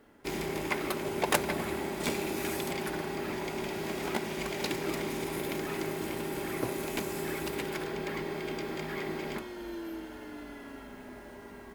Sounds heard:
printer, mechanisms